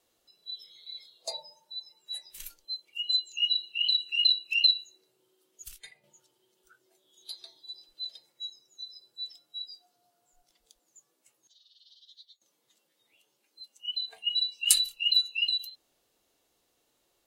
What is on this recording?
A Great Tit are singing in the winter around the bird feeding.
Mikrophones 2 OM1(line-audio)
Wind protect Röde WS8